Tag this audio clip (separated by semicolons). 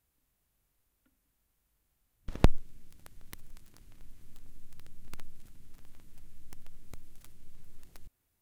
33rpm; album; crackle; LP; needle; noise; pop; record; surface-noise; turntable; vinyl